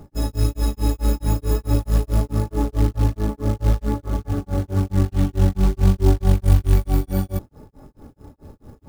relaxation music #45
Relaxation Music for multiple purposes created by using a synthesizer and recorded with Magix studio. Edited with Magix studio.
meditation, meditative, relaxation, relaxing